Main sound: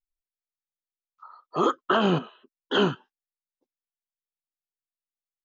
throat clearing